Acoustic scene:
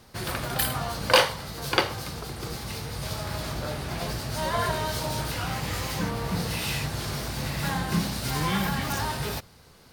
restaurant